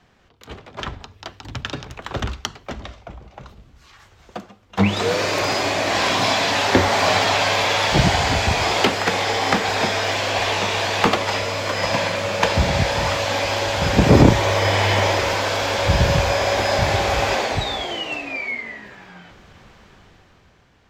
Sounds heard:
vacuum cleaner, window open close